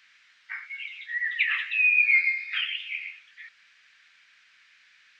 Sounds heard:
bird, wild animals, animal